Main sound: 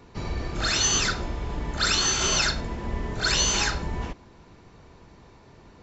slide rail